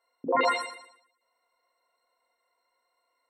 Spacey 1up/Power up
Your typical power up sound with space vibe
point, power, up